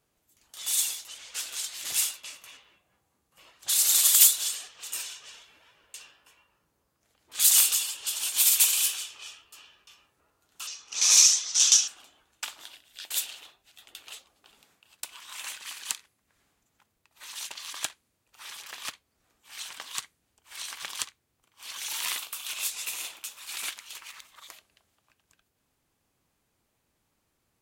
Recoreded with Zoom H6 XY Mic. Edited in Pro Tools.
Playing around with a ruler, shaking pulling it in and out.
sharp, metallic, noise, strange, ruler